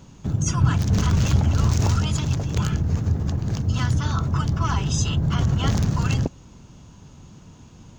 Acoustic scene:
car